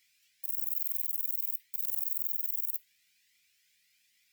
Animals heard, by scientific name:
Bicolorana bicolor